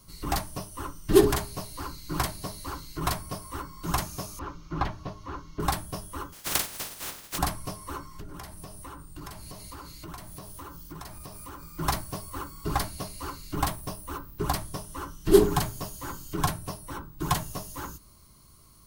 Automatic paste dispensing machine used in the manufacture of electronic circuit boards working in slow mode